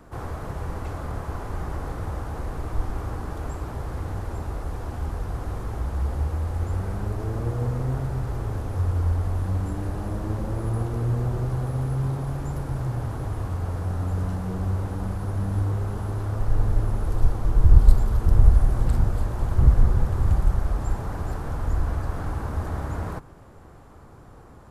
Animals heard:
unidentified bird